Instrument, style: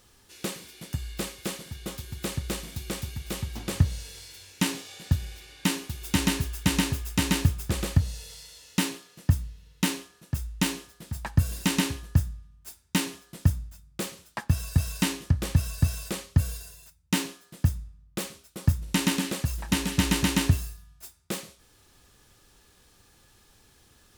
drum kit, funk